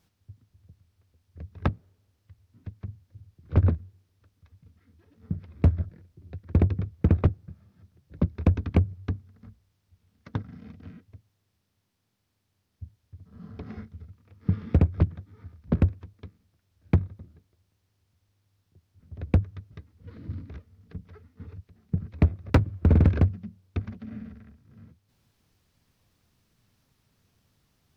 Contact Stair Creak 2
Creaks and groans. Muffled with a bit of crunch from microphones
Microphone: 2 x cDucer contact mic's in stereo